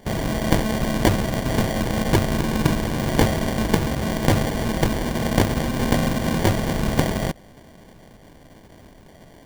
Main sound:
valve